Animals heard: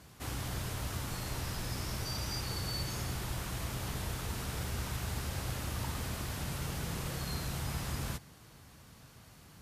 Black-throated Green Warbler, Hermit Thrush